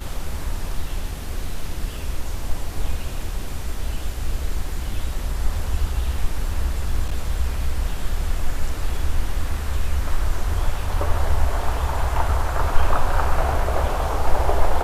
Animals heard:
Red-eyed Vireo